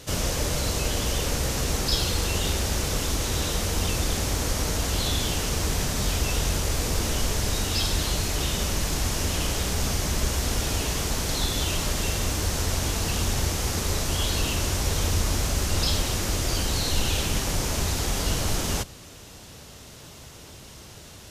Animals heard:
Blue-headed Vireo, Yellow-bellied Flycatcher